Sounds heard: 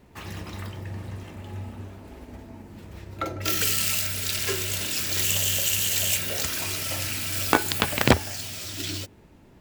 running water, toilet flushing